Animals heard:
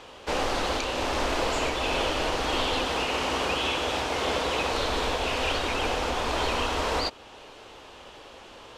Black-capped Chickadee, Red-eyed Vireo